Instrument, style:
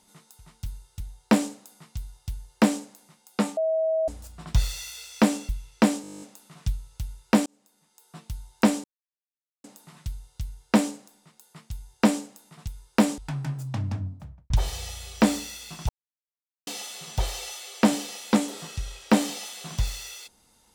drum kit, funk